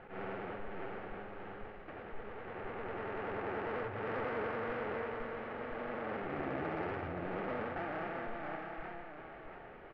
Electromagnetic antenna sound
This is an electromagnetic sound of an UbiCA Lab (UPF) robot antenna. This robot is able to take inventory of a shop without the need of any prior knowledge and with the minimal set of resources.